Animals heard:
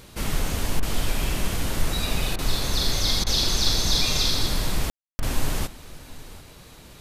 Blue Jay, Ovenbird, Red-eyed Vireo